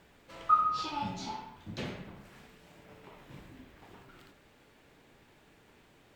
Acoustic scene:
elevator